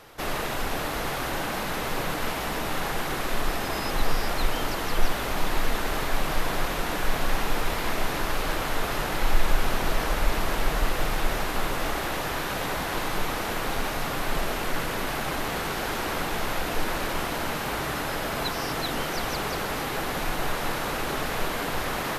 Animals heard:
White-crowned Sparrow